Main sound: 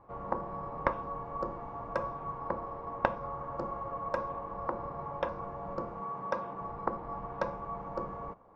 valve